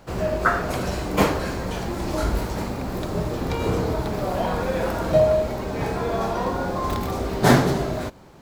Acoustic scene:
restaurant